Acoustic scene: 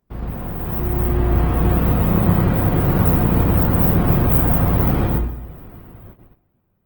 bus